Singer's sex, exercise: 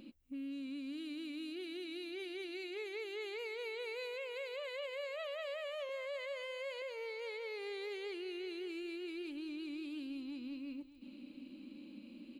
female, scales